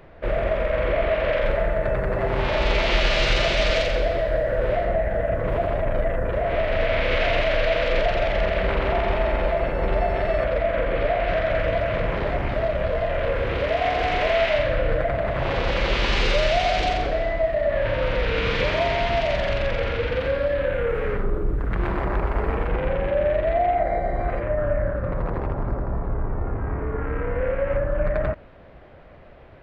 A Dark lil loop i made for my friends, so They don't have to feel alone at night ;p
ambient, Dark, loop, creepy